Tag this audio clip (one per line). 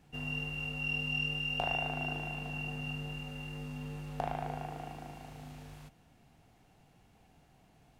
Ambiance
Free
Horror
Ambient
Cinematic
suspenseful
Ambience
Movie
Atmosphere
Dark
Drone
Film
Spooky